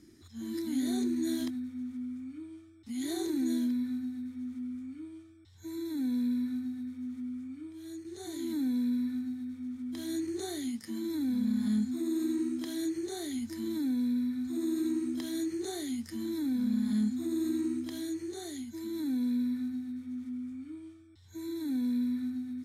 female vocal cut ups collage
parts of an a cappella cut up and rearranged, duplicated, reveresed some parts, glued and layered everything
polyphonic, ups, experimental, samples, layered-vocals, singing, voice, vocals, cut, vocal, female